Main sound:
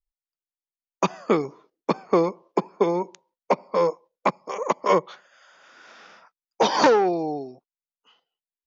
cough